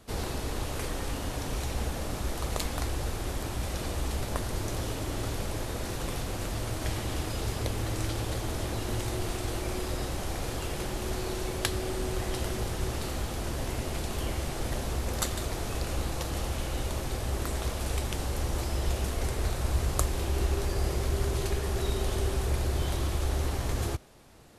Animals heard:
unidentified bird